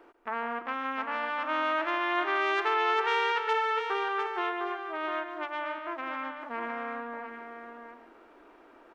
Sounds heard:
trumpet, brass instrument, musical instrument, music